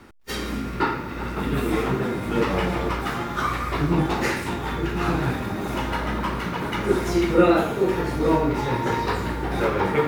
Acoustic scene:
cafe